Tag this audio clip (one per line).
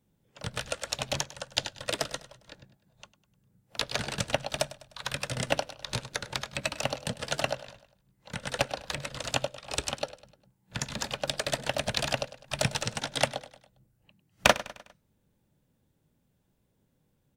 brown
cherry
cherrymx
computer
ergonomic
keyboard
keystroke
kinesis
mechanical
mx
type
typing